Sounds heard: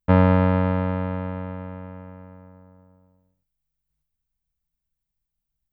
keyboard (musical), musical instrument, music